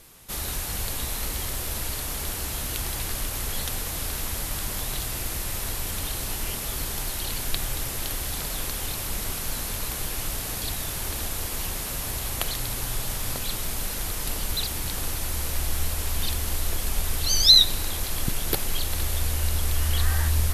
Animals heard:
Erckel's Francolin, Hawaii Amakihi, House Finch